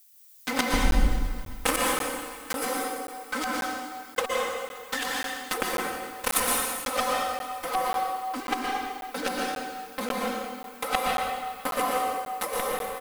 Forced human exhales. They were intended to be used in a game when human characters are hit by bullets in the chest forcing air out of the lungs by sheer force or by muscle contractions.
breath, exhale, forced, Human